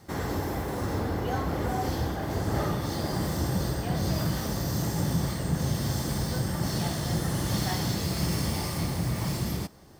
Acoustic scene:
subway